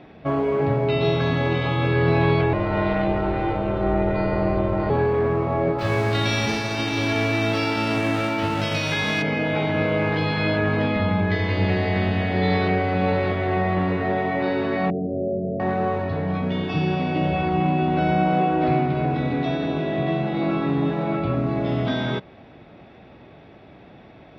mo Opacity complete
warm harmonic chord progressions and Cello sound
enjoy!